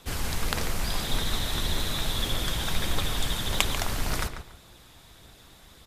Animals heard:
Hairy Woodpecker